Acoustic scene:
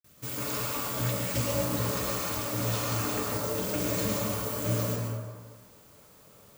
kitchen